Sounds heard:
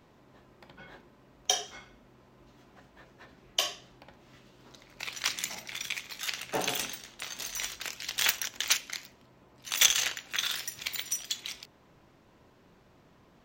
keychain, light switch